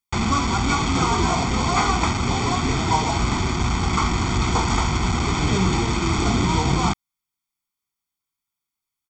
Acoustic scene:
restaurant